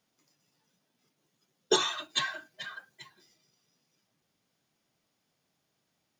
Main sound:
cough